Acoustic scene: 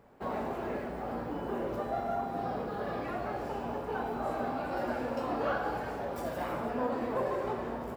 cafe